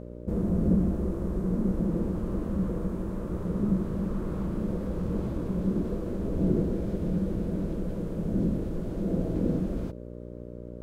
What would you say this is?
Snowy day, ambience
06.01.2016, outside
Snowy evening ambience.
Recorded with a crude DIY binaural microphone and a Zoom H-5.
Cut and transcoded with ocenaudio.
ambient, background-sound, raw, snow, winter